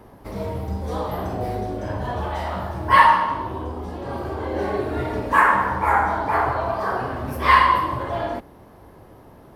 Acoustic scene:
crowded indoor